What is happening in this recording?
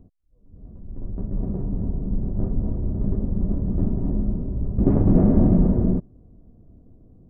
Thunder Roll
Recorded AKG 401 using sheet of metal edited in audition with various filters.